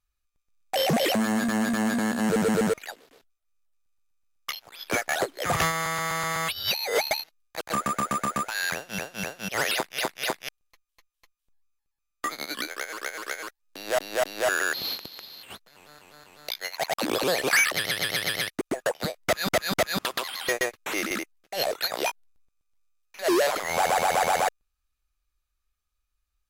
Speak Live Cut
My circuit bent speak and spell run through the live cut plug-in. Tons of possibilities here to cut it up for one shots are use bigger pieces for loops.
noise, speak, spell, circuit-bent, speak-n-spell, glitch